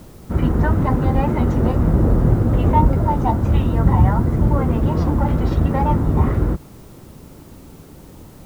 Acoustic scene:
subway